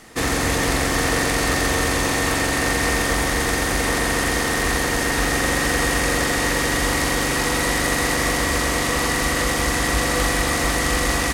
Moottoripyörä, vanha, ajoa asfaltilla / An old motorbike, start, riding on asphalt about 80 km/h, stopping, switch off, Ural 650 cm3, a 1961-1990 model
Ural 650 cm3, vm 1961-1990. Käynnistys, ajoa mukana asfaltilla n. 80 km/h, pysähdys, moottori sammuu. (Ural, sivuvaunullinen, venäläinen IMZ, 4-taht.).
Paikka/Place: Suomi / Finland / Kitee / Kesälahti
Aika/Date: 08.07.1994
Finnish-Broadcasting-Company, Motorcycling